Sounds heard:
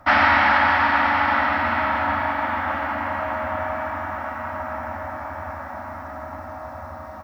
gong, percussion, musical instrument, music